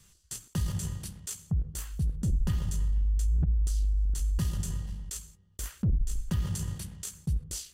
Austral - Death (1)
industrial, waveform